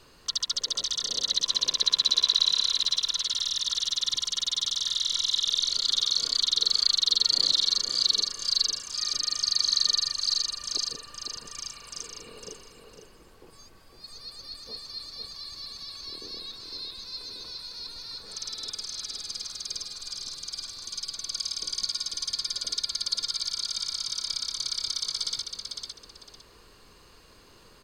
Earthenware vessel placed in a spring
An earthenware (ceramic) vessel submerged under water. The vase has been fitted with a contact microphone and the sound is produced by air escaping its pours as they are filled with water. The item is made from the clay sourced from the spring.